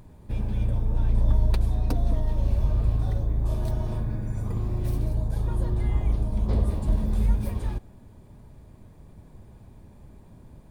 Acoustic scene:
car